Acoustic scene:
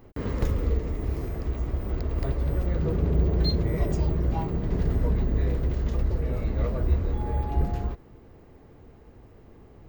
bus